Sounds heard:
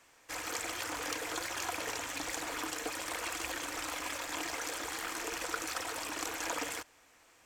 stream, water